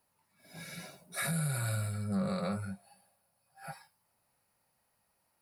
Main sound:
sigh